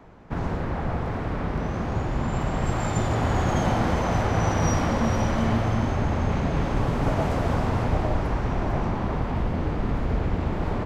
traffic heavy cavernous Brooklyn bridge +trains passby NYC, USA
bridge, Brooklyn, cavernous, heavy, NYC, passby, traffic, trains, USA